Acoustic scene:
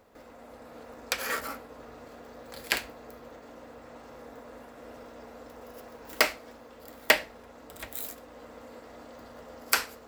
kitchen